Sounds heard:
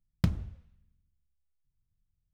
bass drum, drum, percussion, musical instrument, music